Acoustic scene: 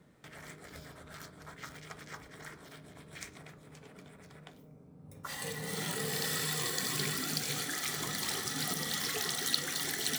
restroom